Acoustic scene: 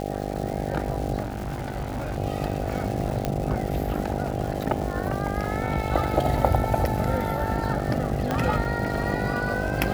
park